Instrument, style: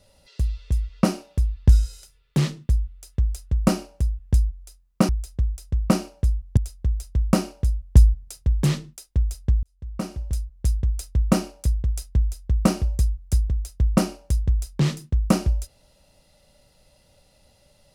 drum kit, rock